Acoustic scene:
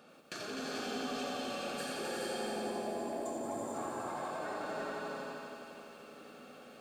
restaurant